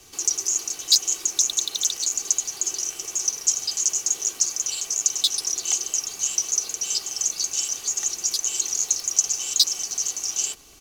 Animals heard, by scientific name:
Boana bischoffi, Scinax perereca, Sphaenorhynchus surdus